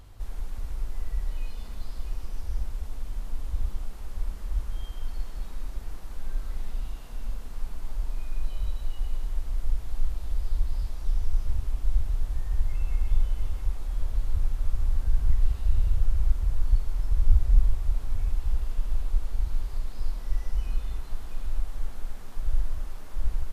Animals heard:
Hermit Thrush, Northern Parula, Red-winged Blackbird